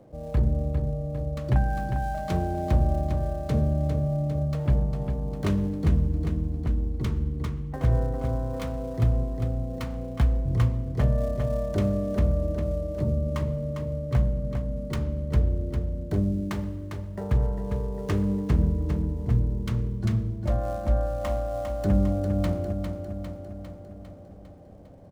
jazzy loop 1
bass, beat, drum-loop, drums, funky, jazz, jazzy, loop, upright-bass